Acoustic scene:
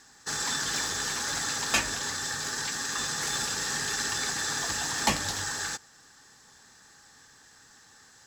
kitchen